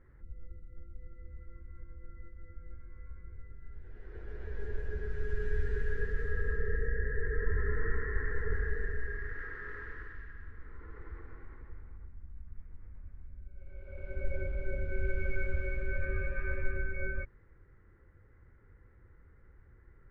spooky 56k modem aohell
56k modem with various effects... stretched and quad etc..